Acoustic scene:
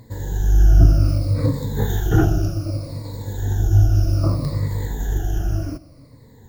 elevator